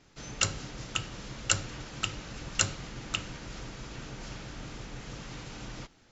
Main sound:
valve